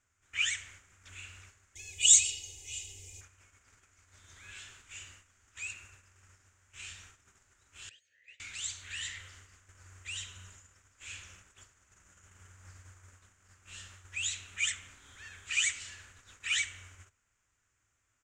20060524.azure-winged.magpies.distant
noise made by a group of azure-winged magpies, as heard at 30 m / canto de un grupo de rabilargos a unos 30 m
birds, donana, field-recording, magpie, nature, spring